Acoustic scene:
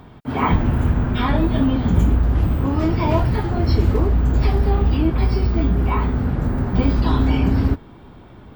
bus